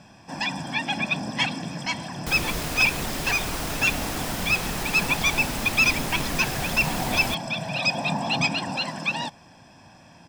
several species of birds wading in a shallow swamp, at Dehesa de Abajo (Puebla del Río, Sevilla), some wind noise. Sennheiser ME 62 > MD
waterfowl, nature, marshes, birds, summer, ambiance, donana